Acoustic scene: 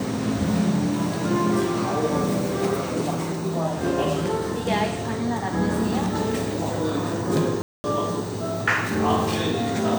cafe